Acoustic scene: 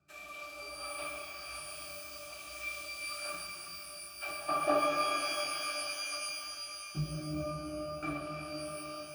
restroom